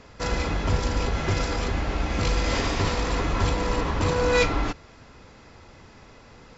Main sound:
slide rail